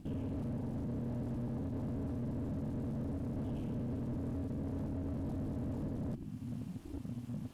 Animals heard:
Veery